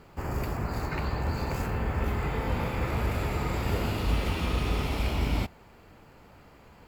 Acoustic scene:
street